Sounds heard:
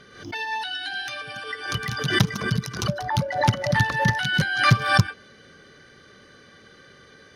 keyboard typing, phone ringing